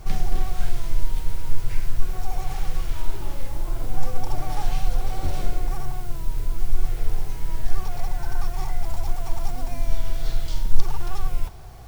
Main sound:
mosquito